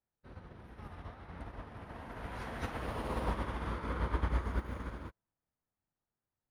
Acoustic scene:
street